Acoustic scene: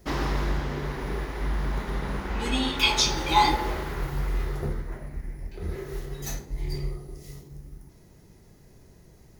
elevator